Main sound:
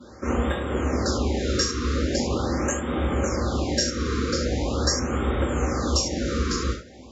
valve